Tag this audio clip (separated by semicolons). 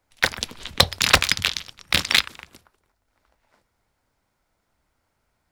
rocks; tumble; dropped